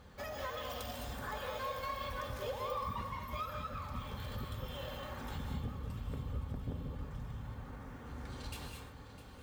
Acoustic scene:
residential area